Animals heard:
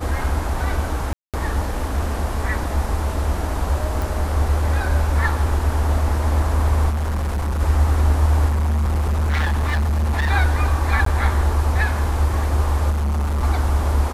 Snow Goose